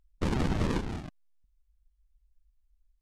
Fire - [Rpg] 1
shot, flame, fire, efx, sound-effect, rpg, sfx, sound-design, fx, ct, game-sfx, burn, free, game